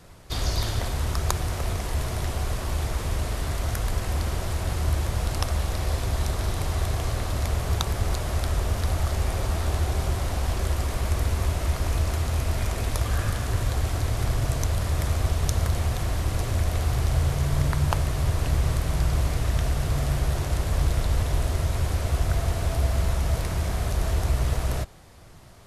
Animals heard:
Ovenbird, Red-bellied Woodpecker